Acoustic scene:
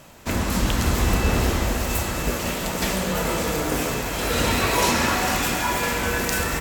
subway station